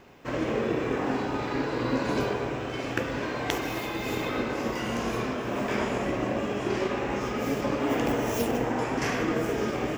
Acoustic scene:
crowded indoor